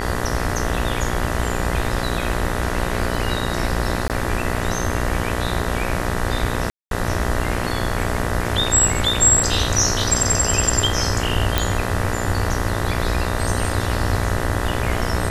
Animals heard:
Gray Catbird, Song Sparrow